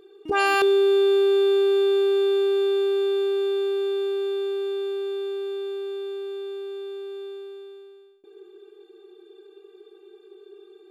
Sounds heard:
organ, keyboard (musical), musical instrument, music